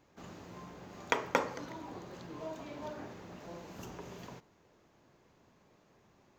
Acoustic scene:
restaurant